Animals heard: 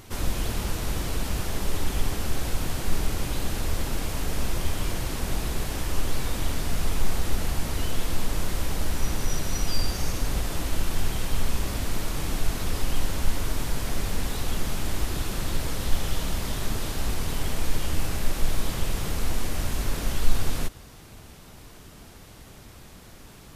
Black-throated Green Warbler